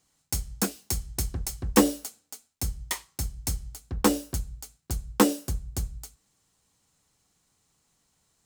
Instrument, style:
drum kit, rock